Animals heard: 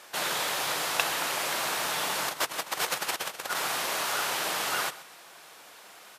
American Crow